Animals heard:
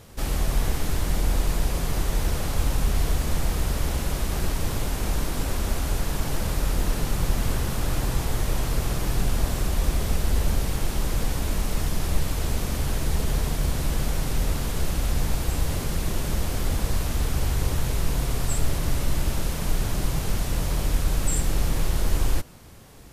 White-throated Sparrow